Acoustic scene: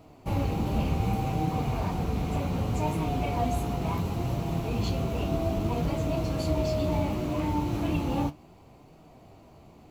subway